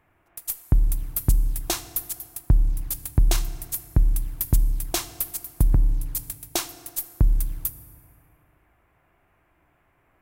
uncl-fonk
drum electro funk
funk, groove, electro, machinedrum